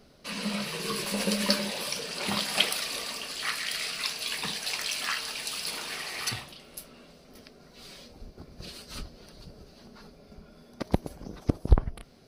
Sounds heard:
running water